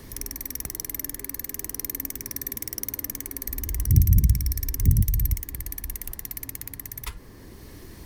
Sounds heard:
bicycle, vehicle